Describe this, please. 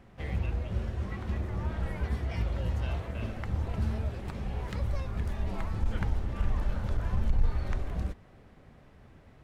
local passersby were recorded with rode stereo condenser
festival, grand, michigan, rapids